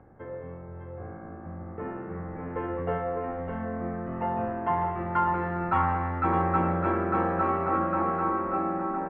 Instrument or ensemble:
solo piano